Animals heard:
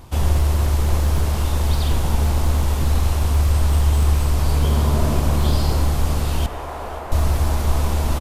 Red-eyed Vireo